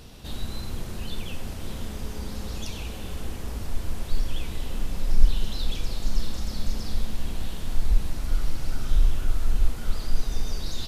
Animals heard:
American Crow, Chestnut-sided Warbler, Eastern Wood pewee, Ovenbird, Red-eyed Vireo